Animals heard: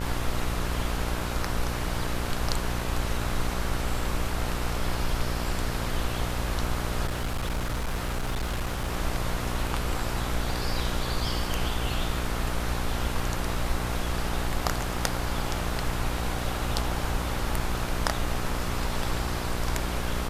Common Yellowthroat